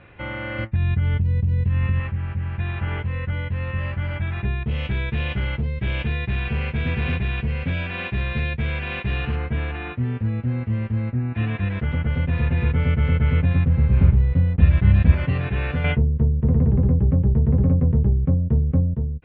Loving Forrest
Song that is rather spastic. Strong start.
experiment, score, soundesign